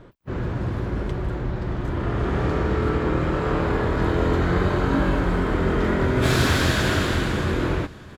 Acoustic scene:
street